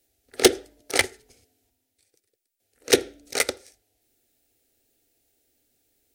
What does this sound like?
Using a stamper.
mail, seal, stamp